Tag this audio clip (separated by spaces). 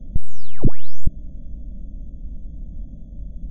clothoid euler function spiral synthesis